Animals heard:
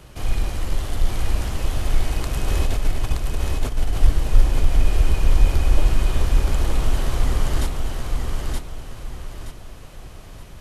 Tufted Titmouse